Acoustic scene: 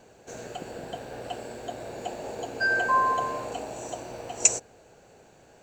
car